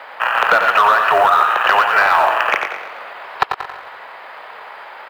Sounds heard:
speech, human voice